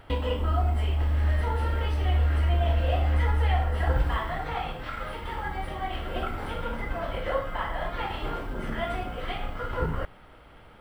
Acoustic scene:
elevator